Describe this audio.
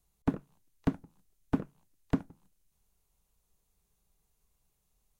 walking on a floor
floor, footsteps, walk, shoes, footstep